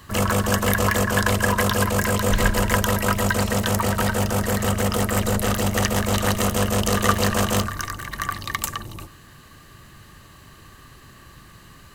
coffeMachine starting withHeating
Switchig on coffee machine with hearting. This is DeLonghi coffee machine.
XY-Stereo.
noise, coffee, coffee-machine